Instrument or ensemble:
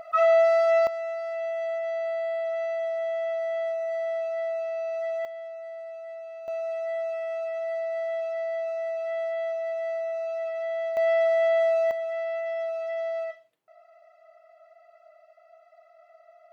baroque soprano recorder